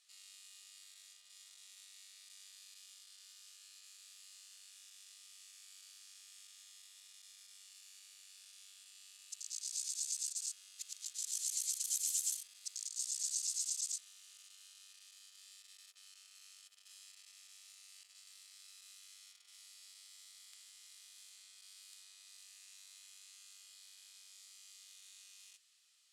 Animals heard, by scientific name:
Chorthippus bornhalmi